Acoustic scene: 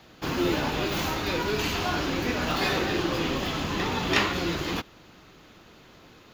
crowded indoor